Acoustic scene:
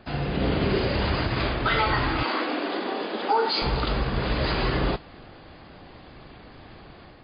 elevator